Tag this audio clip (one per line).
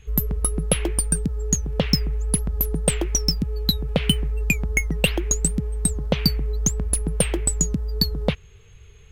rythms
electro
clavia
synth-beat